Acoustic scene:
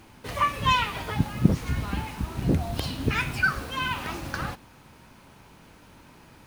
park